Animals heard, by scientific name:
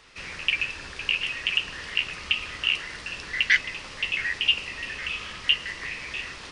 Boana bischoffi, Sphaenorhynchus surdus